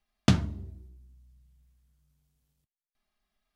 Low Tom Of God Wet 006
kit, drum, drumset, low, tom, set, realistic, pack